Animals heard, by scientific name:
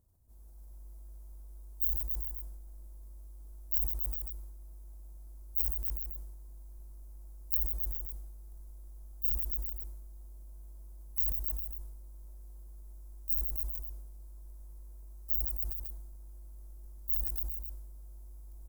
Phaneroptera falcata